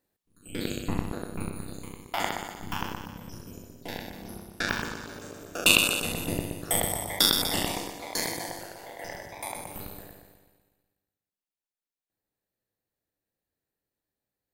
Granulated and comb filtered metallic hit
comb, grain, metal, resonant